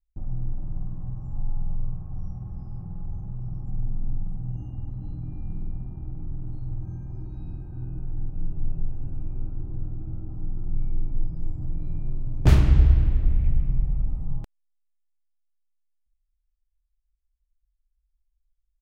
space bang Session Mixdown 1
white noise and then a simple bang at thee end.
i got sound file off here but can't remember by who, sorry
enjoy
p.s
it's a bit long so just skip most of it.
media, space, galaxy